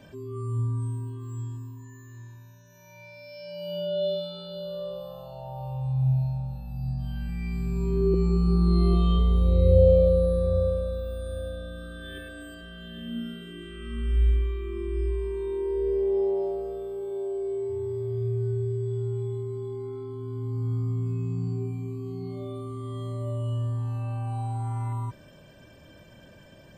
Poseidon Above
A gently evolving, tonal soundscape with many overtones, synthesized in Poseidon, recorded live to disk in Logic.